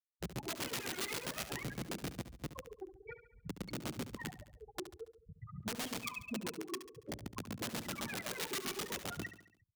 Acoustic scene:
elevator